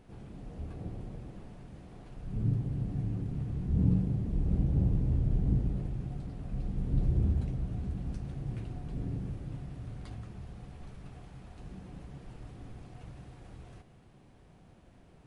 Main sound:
rain